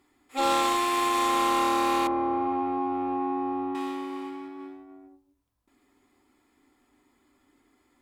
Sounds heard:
harmonica, musical instrument, music